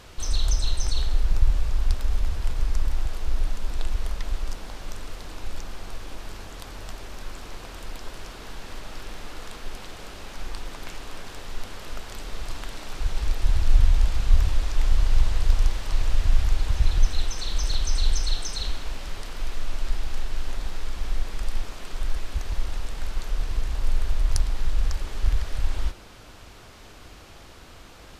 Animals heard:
Ovenbird